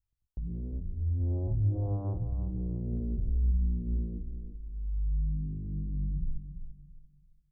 A deep dark bass slide.